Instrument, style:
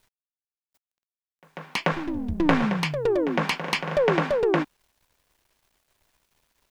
drum kit, hiphop